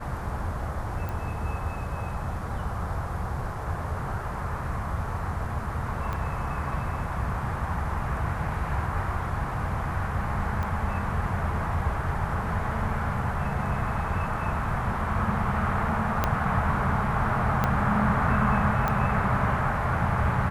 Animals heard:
Tufted Titmouse